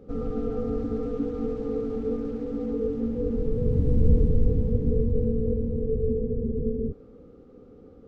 Continuous fluffy light sound with soft low booms.
Generated and Edited in Audacity.
stars, open, atmosphere, cloudy, ambience, nebula, echoes, booms, forgotten, beholding, dust, cinematic, vast, calm, ambiance, relaxing, fluffy, ambient, echo, amazing, holy, dark, calming, outerspace, soft, space